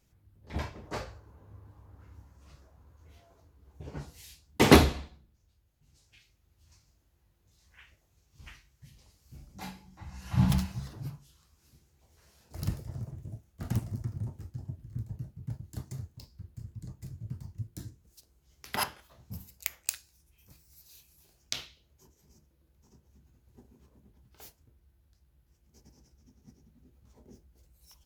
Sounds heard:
door open close, footsteps, keyboard typing